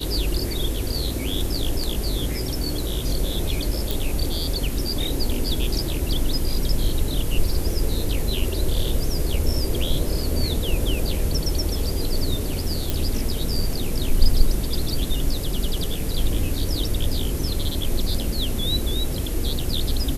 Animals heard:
Eurasian Skylark